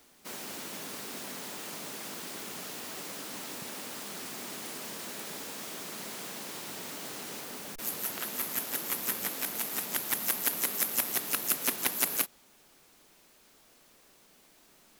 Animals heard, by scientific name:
Gomphocerus sibiricus